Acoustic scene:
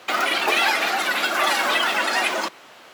cafe